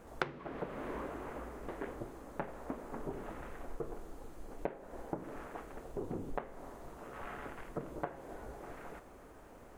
Distant Fireworks, recorded with a Zoom H1.